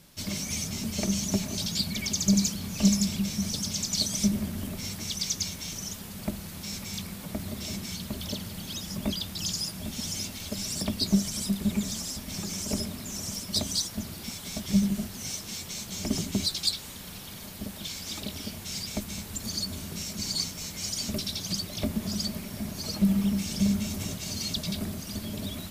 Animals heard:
Rattling Cisticola